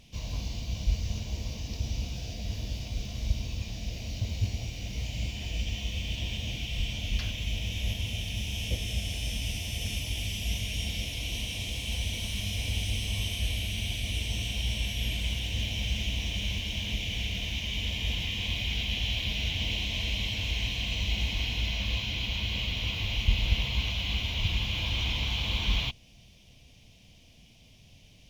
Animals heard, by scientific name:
Diceroprocta grossa